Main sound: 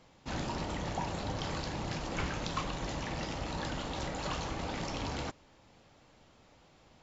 pump